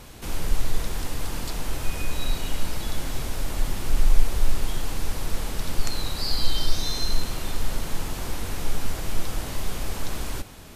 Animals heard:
Black-throated Blue Warbler, Hermit Thrush